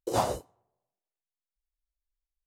wind swish swoosh 2
A kind of "wooshy" wind sound, used in my gifleman cartoon when the hero makes fast moves
air, swhish, wind, woosh